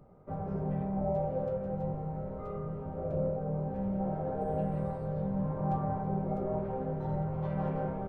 mega sample
lowercase minimalism quiet sounds
lowercase, minimalism, sounds